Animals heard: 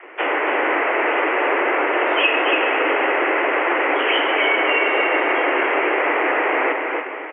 Hermit Thrush, Red-eyed Vireo